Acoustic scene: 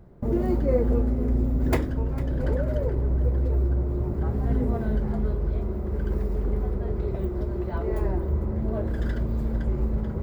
bus